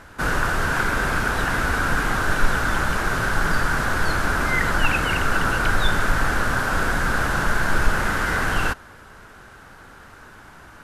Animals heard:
Apapane